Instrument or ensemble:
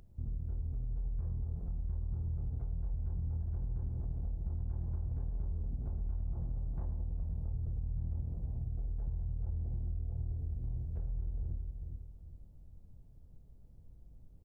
bass drum